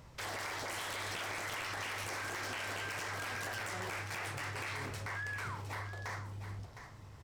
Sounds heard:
cheering, human group actions